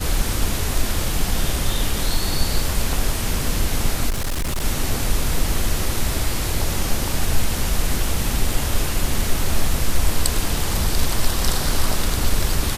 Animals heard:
Black-throated Blue Warbler